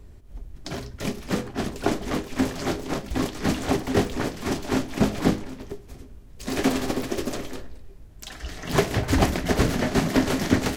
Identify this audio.
Water Bottle Shake
Shaking different water bottles, one has lots of soap and water in it, another has alcohol, another has a bit of water and a little soap...
Recorded with Zoom H2. Edited with Audacity.
alcohol, bar, bartender, bottle, cocktail, drink, liquid, mix, mixer, mixing, plastic, shake, shaking, show-off, stir, water